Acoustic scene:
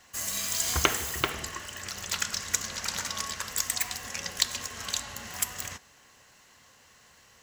restroom